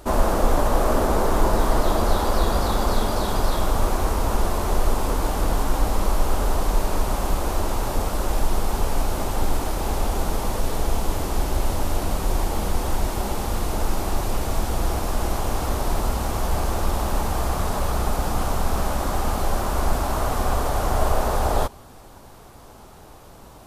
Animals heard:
Ovenbird